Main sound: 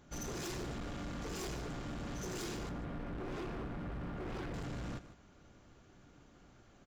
slide rail